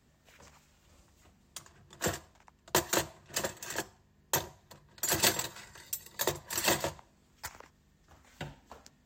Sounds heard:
cutlery dishes, wardrobe drawer open close